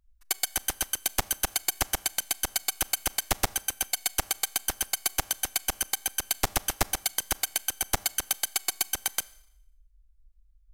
hg beat glitch 8Hz 001
A 120 bpm loop made in Hourglass from various files read as raw audio data.
120-bpm, 120bpm, glitch, Hourglass, loop, noise, percussion